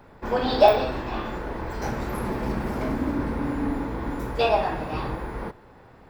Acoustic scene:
elevator